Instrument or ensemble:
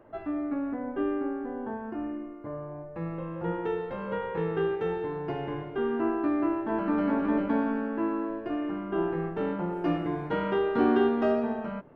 solo piano